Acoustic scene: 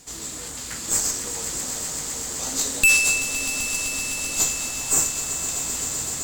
kitchen